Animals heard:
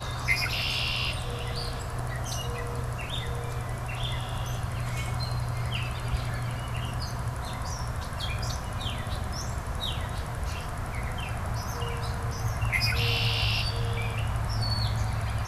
Gray Catbird, Red-winged Blackbird, Swamp Sparrow